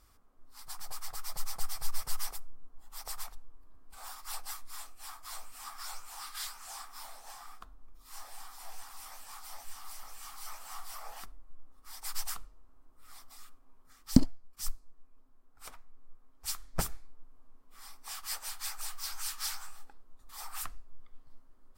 rubbing my finger in a platform
s, pencil, scribble, scribbling, paper, drawing, write, writing, cardboard, pen